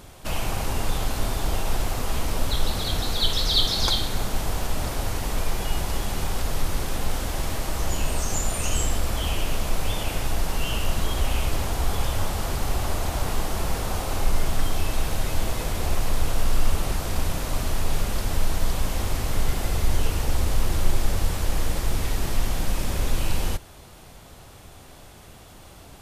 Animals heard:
Blackburnian Warbler, Hermit Thrush, Ovenbird, Scarlet Tanager, White-breasted Nuthatch